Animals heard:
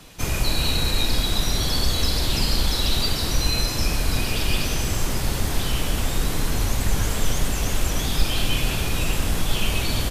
Black-and-white Warbler, Black-throated Blue Warbler, Eastern Wood pewee, Red-eyed Vireo, Tufted Titmouse, Winter Wren